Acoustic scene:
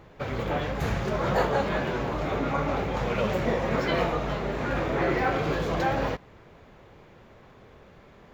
crowded indoor